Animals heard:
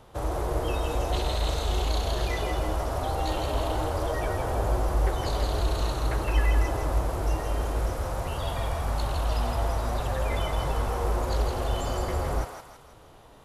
Belted Kingfisher, Black-capped Chickadee, Eastern Kingbird, Wood Thrush